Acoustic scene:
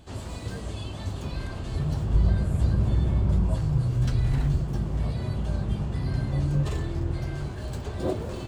bus